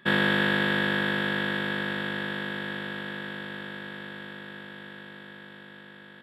fdbck50xf49delay20ms
A 20 ms delay effect with strong feedback and applied to the sound of snapping ones fingers once.
cross, delay, echo, feedback, synthetic